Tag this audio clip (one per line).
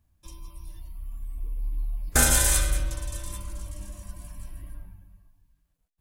metal
iron
sheet
vibration